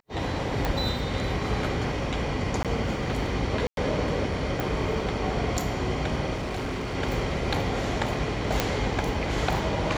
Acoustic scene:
subway station